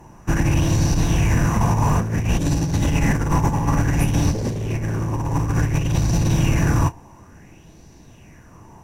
A soundscape from my debut album, "Summer Crickets..." takes several field recordings of rural summer ambiance and mixes them with my own acoustic guitar strumming. I also mixed in some AM radio vocal snippets, resulting in a unique ambient piece that relaxes and unsettles simultaneously.